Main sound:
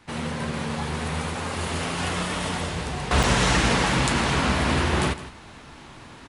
bus